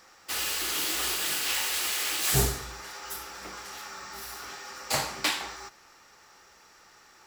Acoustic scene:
restroom